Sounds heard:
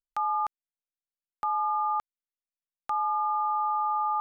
telephone, alarm